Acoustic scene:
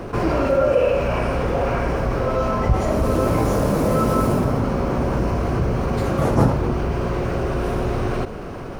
subway